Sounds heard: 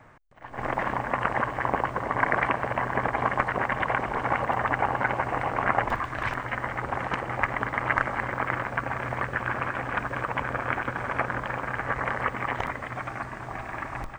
boiling, liquid